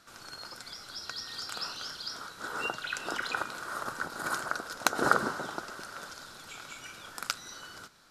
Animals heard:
Hawaii Amakihi, Iiwi, Omao